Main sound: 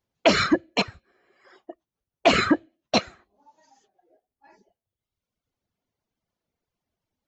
cough